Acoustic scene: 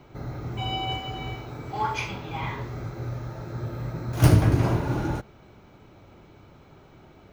elevator